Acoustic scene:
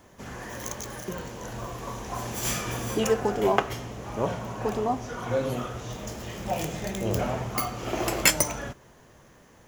restaurant